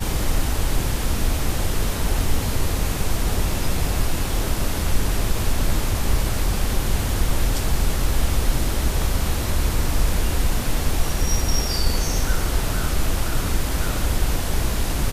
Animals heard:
American Crow, Black-throated Green Warbler